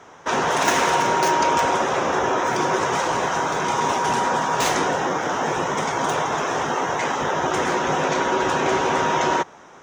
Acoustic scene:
subway station